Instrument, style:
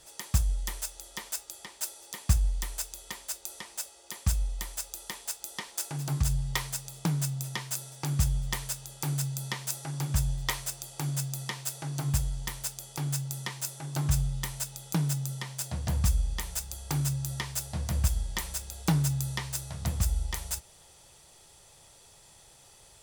drum kit, afrocuban